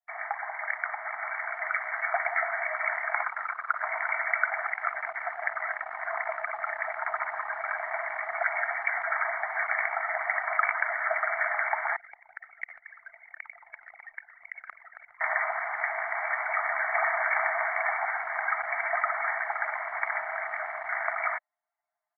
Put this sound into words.
Water Through Drain (With Reverb)
Water flowing through the drainpipe coming down from my gutters. Could work nicely for an underground/sewer/cave ambience. Edited to remove bumps on the mics, and EQ'd to enhance the resonance of the pipe and remove rumble. Reverb added for effect- see the other version of this sound in my "Rainy Day" pack to hear it without reverb added.
Recorded in Carson, CA. Used a Zoom H6 with XY attachment, with proper protection against water (I wrapped my field recorder in plastic and sealed with duct tape, then placed the windscreen over top of that to dampen any impact from stray drops). Recorded about an inch from the end of the drain.
Bubbles, Cave, Cavern, Drain, Dripping, Drips, Drops, Echo, Field-Recording, Flow, Gurgle, Gush, Gutter, Pipe, Resonant, Reverb, Sewer, Stereo, Water